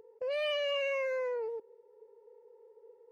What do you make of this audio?
Computer game character sound. Created as part of the IDGA 48 hour game making competition.
character, cheer, computer, game, lizard, vocalisation, vox